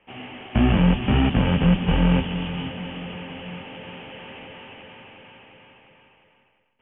gabber synth supa fricked
hardcore, neurofunk, hardstyle, 170, synth, gabber, schranz, jungle, riff